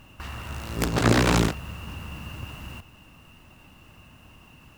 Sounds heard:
insect, wild animals, animal